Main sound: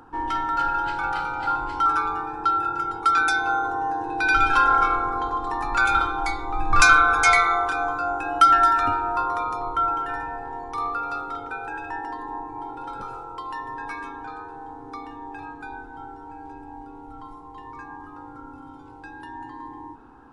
bell